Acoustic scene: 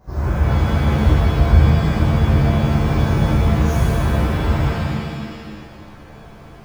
park